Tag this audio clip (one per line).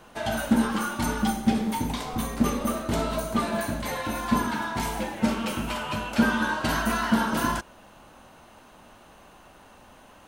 percussion
indonesia
singing
birthday
sundanese